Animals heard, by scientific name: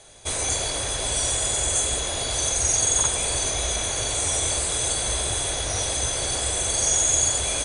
Phyllomedusa distincta